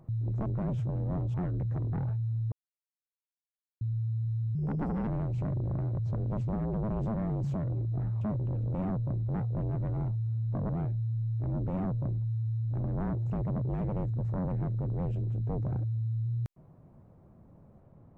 unintelligible radio
unintelligible transmission / alien transmission / broken speaker / radio chatter
electronic, transmission, chatter, speech, robot, broken, noise, signals, male, radio, chat, voice, interference, alien